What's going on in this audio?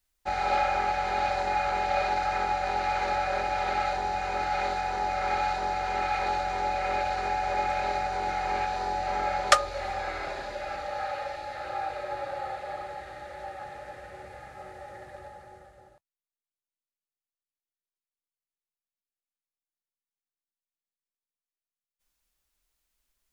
bench grinder draper gm125 v2
Recorded my Dad's bench grinder - idling rather than grinding. the click at the start and end is the power switch. Recorded on ipod touch 3g with blue mikey microphone and FiRe app.
bench, grinder, sound-museum